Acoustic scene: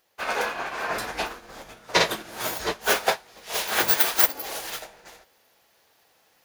elevator